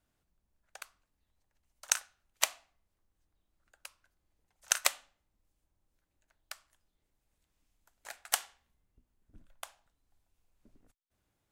Airsoft Gun cock
Airsoft Rifle being Cocked: Spring Action, Spring Pulled back. Recorded with Recorded with Zoom H4n recorder on an afternoon indoors in Centurion South Africa, and was recorded as part of a Sound Design project for College. A gas powered Airsoft rifle was used
Airsoft, Airsoft-Rifle, cocking, Gun, Mag, Magazine, owi, Rattle, Rifle, sfx, Weapon